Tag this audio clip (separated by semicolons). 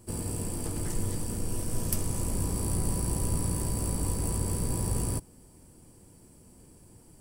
motor; electric; fridge; machinery; machine; buzz; humming